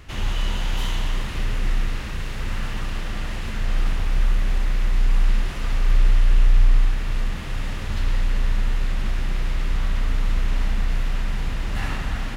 Hardware store car-park. (3rd file).
I made this recording in the underground car-park of a big hardware store.
Here, one can hear some cars parking and passing by slowly, people opening and closing car-doors, and some voices.
Recorded in July 2020 with an Olympus LS-P4 (internal microphones, TRESMIC system on).
Fade in/out and high pass filter at 140Hz -6dB/oct applied in audacity.